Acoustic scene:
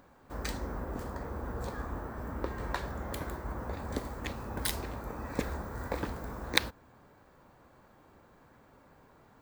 park